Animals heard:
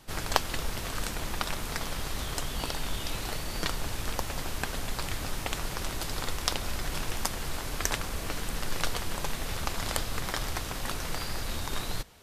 Eastern Wood pewee, Veery